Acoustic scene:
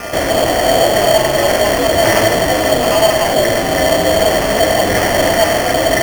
cafe